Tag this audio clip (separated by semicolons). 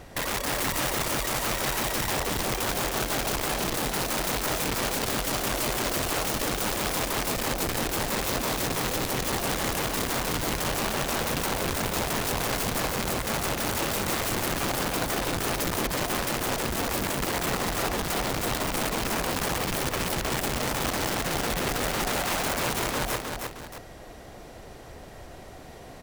science-fiction; freestyle; experimental; sci-fi; minimal-music; synth; trip; synthesizer; analogue; analog; trippy; noise; psychedelic; beat; spacesynth; jam; arpeggiator; arpeggio; arp; space